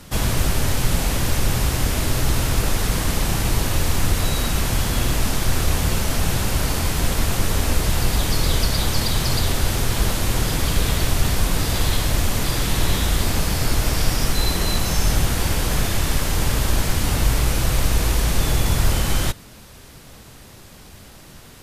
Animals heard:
Black-capped Chickadee, Black-throated Green Warbler, Hairy Woodpecker, Ovenbird